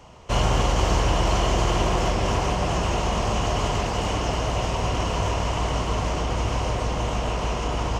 RailStation SmallDieselLocomotiveGoAway--
recording of small maneuver diesel locomotive go away from rec position